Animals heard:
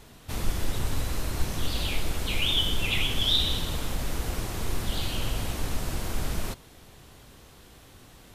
Blue-headed Vireo, Scarlet Tanager